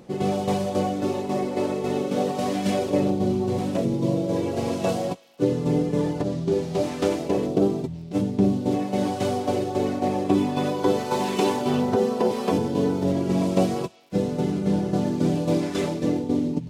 Some Keys
Nice little loop made with Serum
130-bpm, beat, cleaner, container, drum, future, garbage, groovy, hoover, house, improvised, Keys, loop, percs, percussion-loop, pipe, quantized, rhythm, rubbish, sandyrb, saw, tune, vacuum